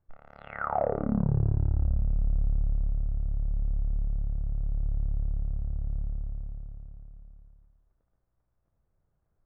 Sound made with the Arturia Minibrute.
analog, minibrute, synth, synthesizer, synthetic